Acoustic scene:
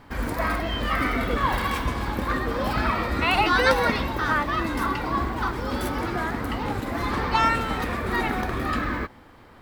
park